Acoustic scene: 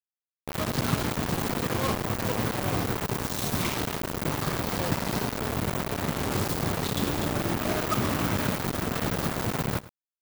park